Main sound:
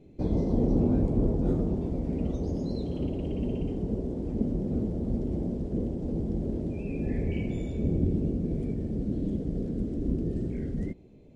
thunder